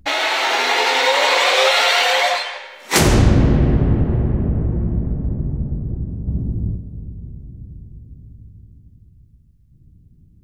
⇢ GREAT Fx Strings Riser Impact
Strings Riser Impact. Processed in Lmms by applying effects.
impact, orchestral, orchestral-riser, riser, riser-orchestral, strings-impact, strings-riser